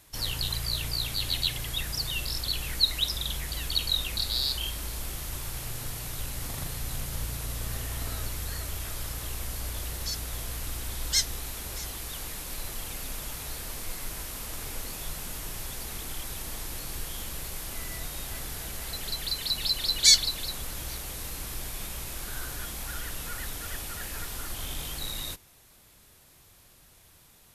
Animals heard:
Erckel's Francolin, Eurasian Skylark, Hawaii Amakihi